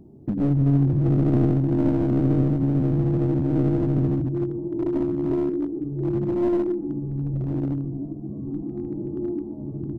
turret tank 2
new tank's turret.